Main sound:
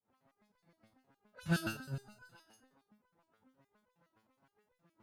sigh